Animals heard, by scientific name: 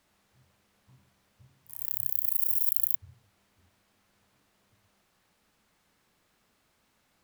Metrioptera prenjica